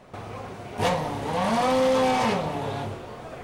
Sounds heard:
race car and auto racing, accelerating and revving and vroom, car, motor vehicle (road), vehicle, engine